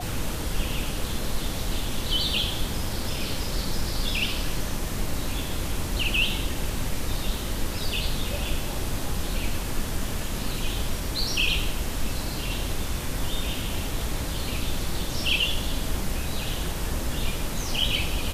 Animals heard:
Ovenbird, Red-eyed Vireo